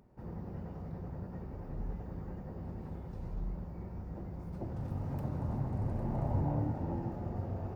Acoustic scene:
bus